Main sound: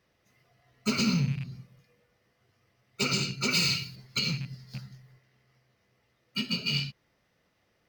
throat clearing